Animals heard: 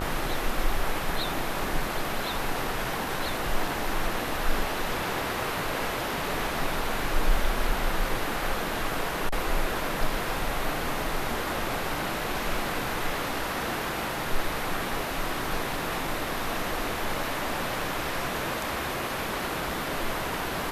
Gray-crowned Rosy-Finch